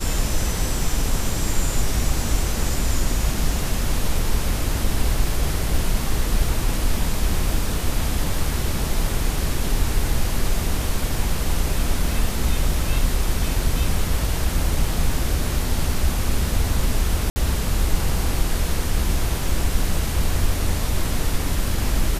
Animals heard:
Red-breasted Nuthatch